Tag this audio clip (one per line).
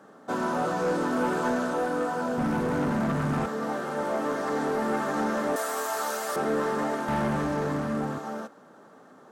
Ambient
Atmospheric
Background
Cinematic
Music
Opening
scene